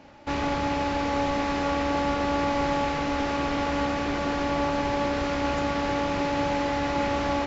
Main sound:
fan